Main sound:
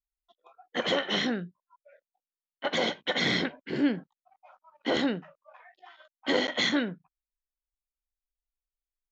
throat clearing